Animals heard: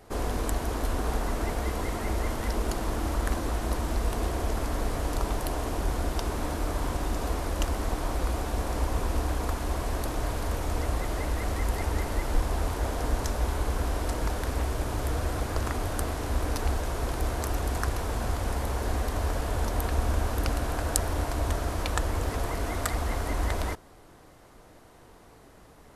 White-breasted Nuthatch